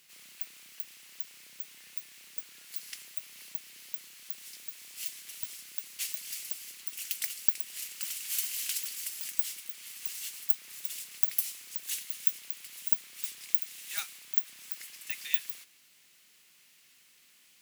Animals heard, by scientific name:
Cyrtaspis scutata